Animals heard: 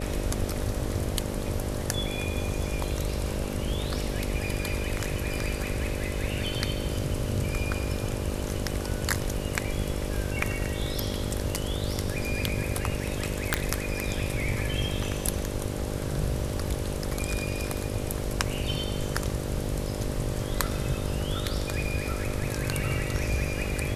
American Crow, Blue Jay, Northern Cardinal, Wood Thrush